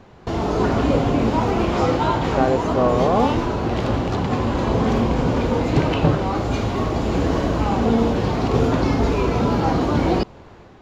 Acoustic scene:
restaurant